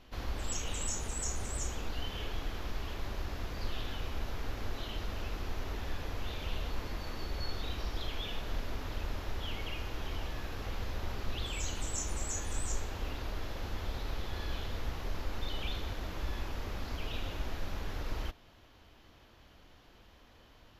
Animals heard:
Black-throated Green Warbler, Blackburnian Warbler, Red-eyed Vireo